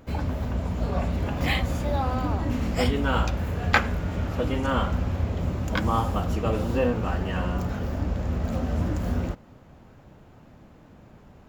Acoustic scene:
restaurant